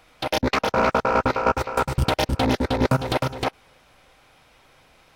Psy Trance Loop 145 Bpm 10
goa, Loop, Psy, psytrance, Trance